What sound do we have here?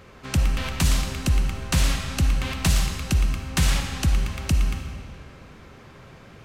Dark Dream
drums, kick